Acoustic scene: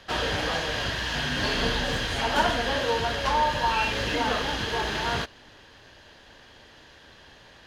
cafe